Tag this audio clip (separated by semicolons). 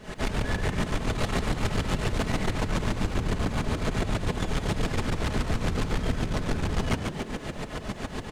maidens-tower; ship; horn; istanbul; turkey; bosphorus; geo-ip